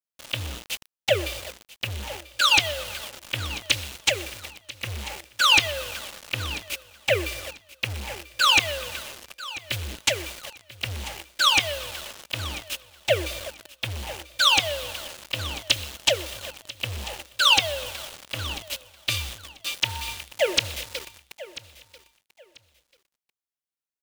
ATTACK LOOPZ 01 is a loop pack created using Waldorf Attack drum VSTi and applying various Guitar Rig 4 (from Native Instruments) effects on the loops. I used the 23rd Century kit to create the loops and created 8 differently sequenced loops at 80BPM of 8 measures 4/4 long. These loops can be used at 80 BPM, 120 BPM or 160 BPM and even 40 BPM. Other measures can also be tried out. The various effects go from reverb over delay and deformations ranging from phasing till heavy distortions.